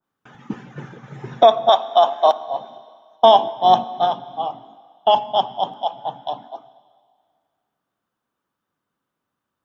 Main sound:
laughter